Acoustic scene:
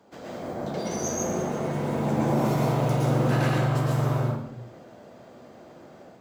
elevator